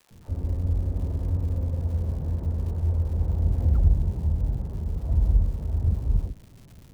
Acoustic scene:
car